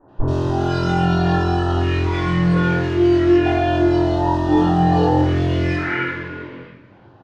SemiQ leads 19.
This sound belongs to a mini pack sounds could be used for rave or nuerofunk genres